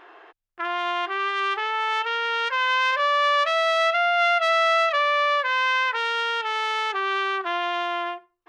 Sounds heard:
trumpet, brass instrument, musical instrument, music